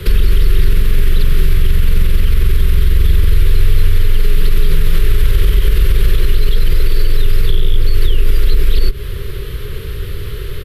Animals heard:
Eurasian Skylark, Hawaii Amakihi, House Finch